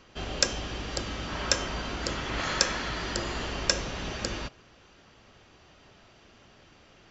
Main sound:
valve